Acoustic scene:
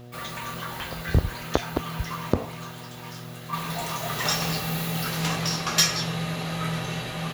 restroom